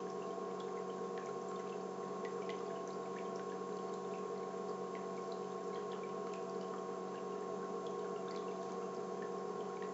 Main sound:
pump